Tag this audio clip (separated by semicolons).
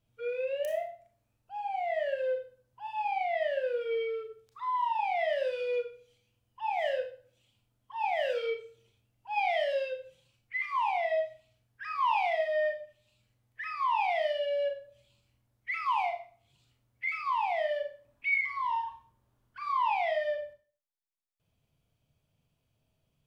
down; drooping; fall; falling; slide; up